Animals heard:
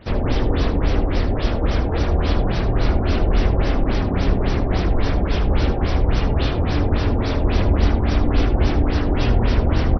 Red-eyed Vireo